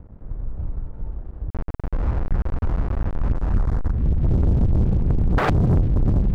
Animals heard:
Canada Goose